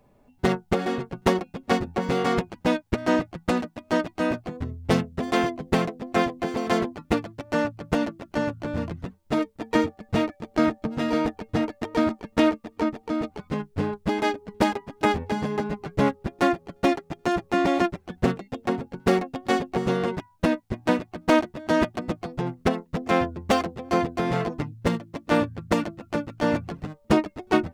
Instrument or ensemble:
acoustic guitar